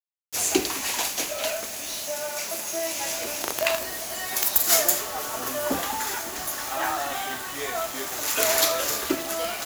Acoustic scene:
cafe